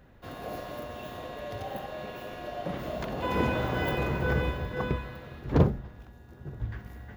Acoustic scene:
subway station